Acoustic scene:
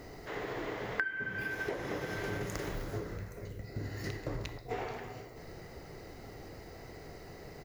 elevator